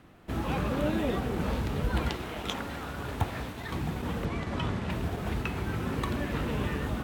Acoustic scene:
park